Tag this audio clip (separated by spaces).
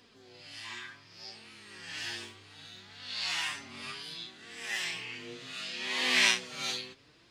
experimentalaudio f13 metallic FND112 robot noise